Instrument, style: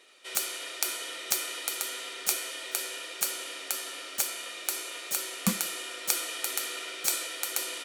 drum kit, jazz